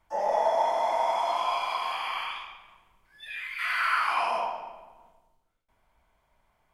Male Inhale scream 1
Male screaming by inhaling in a reverberant hall.
Recorded with:
Zoom H4n
creature, monster, inhale, male, schrill, shriek, scream, animal